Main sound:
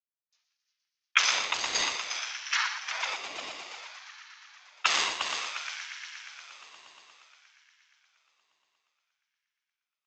cough